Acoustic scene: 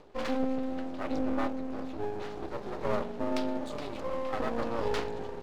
restaurant